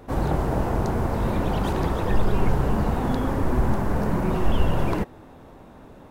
Various birdcalls and bird song, taken at East Rock Park in New Haven, CT on April 30, 2022. Tascam DR-40X, unprocessed.